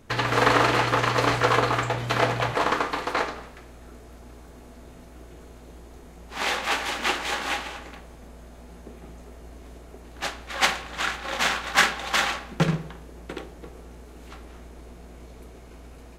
Motel 6 Ice Maker Machine
We went to Motel 6 in Chedar City and there was one sound that bothered me the whole night long and it was a vending machine right next door to our room and people came all night long to get drinks and Ice out of the ice crushing machine!
On one hand, yes I couldn't sleep but on the other hand is it a great sound effect.
Device: Zoom H6
POWER, MOTOR, vending, machinery, machine, COMPRESSOR, hum, icemaker, mechanical, cubes, ice, Sounds